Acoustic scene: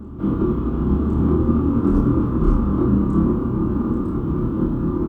car